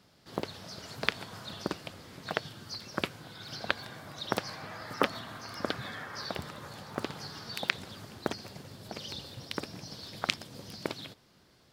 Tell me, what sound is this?
steps on stone ground in a village with bird
ambient, bird, footsteps, ground, stone, village